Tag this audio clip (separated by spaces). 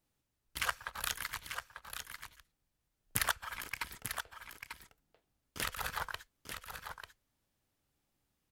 bark harder-crackling interior tree wood